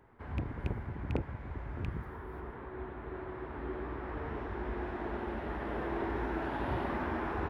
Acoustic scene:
street